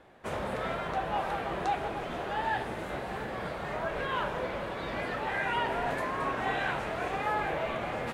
AFL Game
Recording of Sturt and Norwood supporters at a game at the Norwood oval.
Adelaide, Sturt, Australian